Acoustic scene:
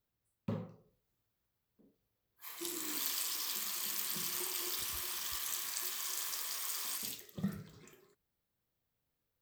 restroom